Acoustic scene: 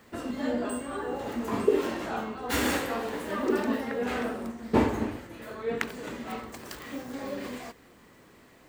cafe